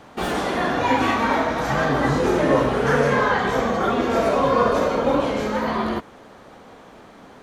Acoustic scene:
crowded indoor